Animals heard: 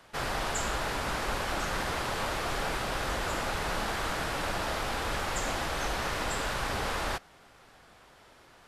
Rufous-capped Warbler